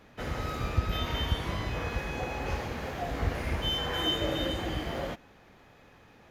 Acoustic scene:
subway station